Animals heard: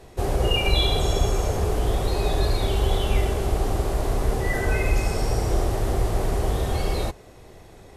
Veery, Wood Thrush